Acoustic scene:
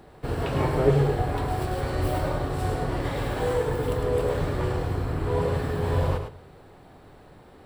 elevator